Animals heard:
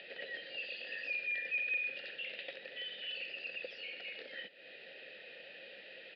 Apapane, Iiwi